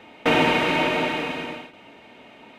These set of samples has been recorded in the Batu Caves temples north of Kuala Lumpur during the Thaipusam festival. They were then paulstretched and a percussive envelope was put on them.
BatuCaves, Paulstretch, Thaipusam